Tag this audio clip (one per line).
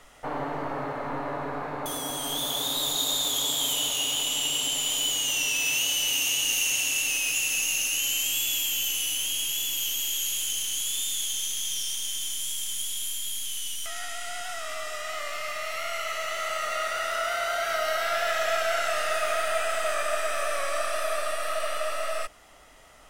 soundscape
space
ambient
drone
reaktor